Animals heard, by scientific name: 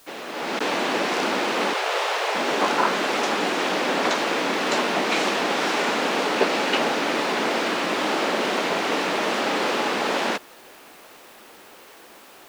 Chorthippus mollis